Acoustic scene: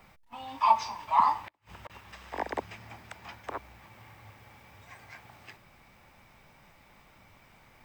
elevator